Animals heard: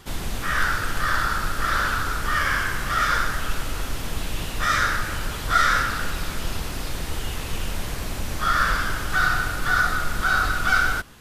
American Crow